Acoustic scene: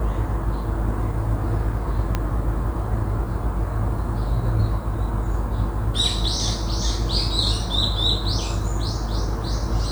park